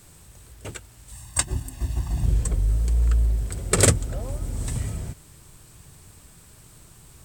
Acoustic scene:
car